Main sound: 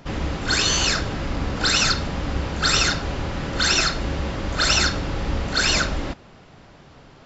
slide rail